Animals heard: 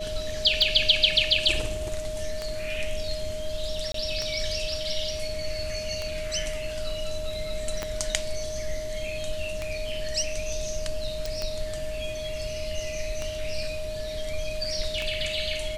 Apapane, Hawaii Amakihi, Hawaii Creeper, Iiwi, Omao, Red-billed Leiothrix, Warbling White-eye